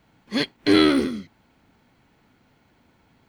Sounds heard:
cough, respiratory sounds